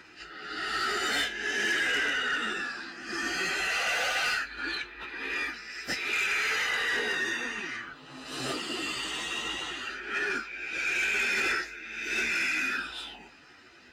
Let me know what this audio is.
Demon Ghost Speaking 1
Recording of me speaking gibberish that has been highly altered to sound like a demon "speaking".
demon, devil, evil, ghost, ghostly, gibberish, language, nightmare, paranormal, sinister, snarl, snarling, speak, speaking, spectre, words